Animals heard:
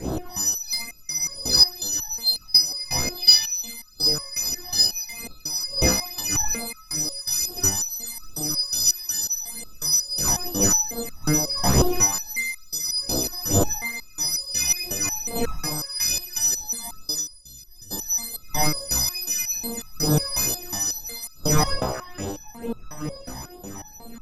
Black-faced Antthrush, Buff-breasted Wren, Hauxwell's Thrush